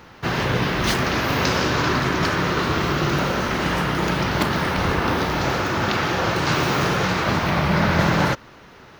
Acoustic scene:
residential area